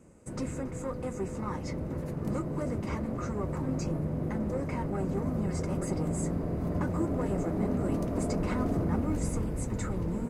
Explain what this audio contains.
Qantas City Flyer 670 - Safety
Safety announcement. Recording chain - Edirol R09HR internal mics.
aeroplane, aircraft, airplane, ambience, announcement, boeing-737, cabin-noise, field-recording, jet, qantas